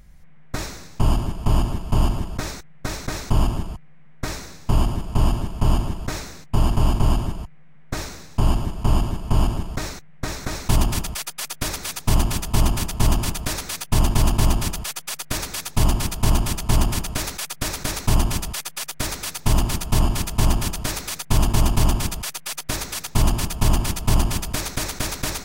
Old drumsoudns, 16 bars, in 130-bpm, retro tapesound.
Simple spice for a breakbeat, techno or electro project.